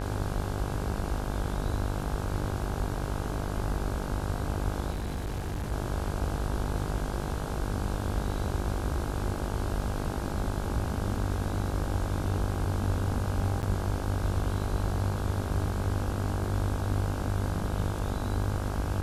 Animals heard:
unidentified bird